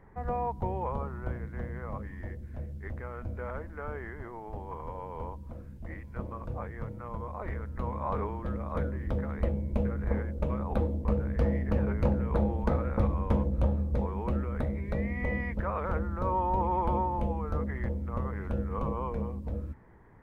I have combined an earlier posting with a fresh recorded from today. It's a short clip to honor the natives in USA. Some people seemed to like the song 'Gaia', in which I try to transmit positive 'vibs' to some listeners. Way of comforting. The performance is not professional, and shall not be.
America, indians, natives, North, USA